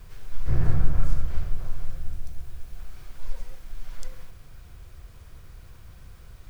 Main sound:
mosquito